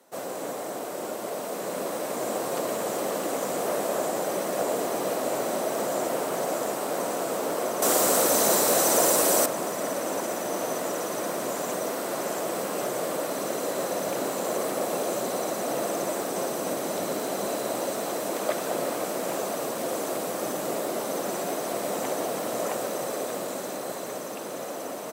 GRILLOS OMAN
Night has fallen over the impressive Khor Rori arceological site in Dhofar, Oman. (Mono 48-24; Rode NTG-2 Shotgun Mic/PMD 660 Marantz Portable Recorder.)
ambience, crickets, night